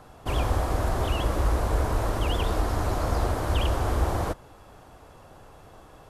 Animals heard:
Red-eyed Vireo